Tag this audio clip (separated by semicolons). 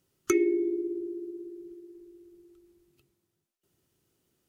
african; thumb-piano; ethnic; piano; kalimba; instrument; thumb